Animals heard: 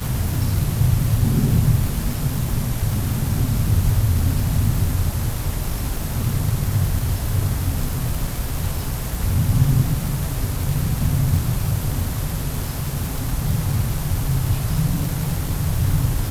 Rock Wren, unidentified bird